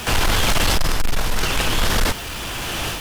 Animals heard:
Red-eyed Vireo